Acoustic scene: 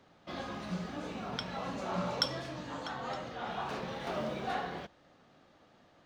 cafe